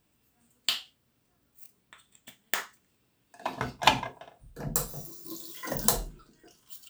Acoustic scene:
restroom